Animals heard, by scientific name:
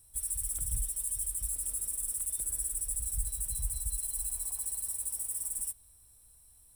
Diceroprocta vitripennis